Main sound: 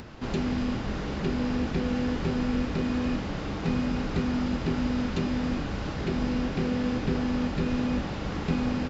slide rail